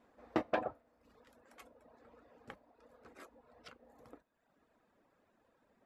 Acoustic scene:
kitchen